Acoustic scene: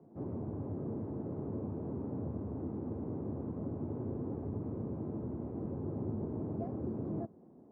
car